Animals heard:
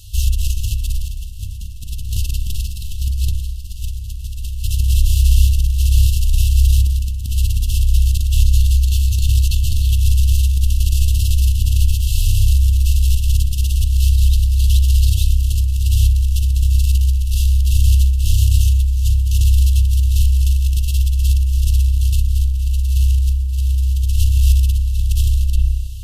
Black-and-white Warbler, Common Yellowthroat, Ovenbird